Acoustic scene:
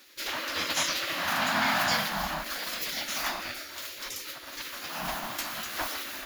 elevator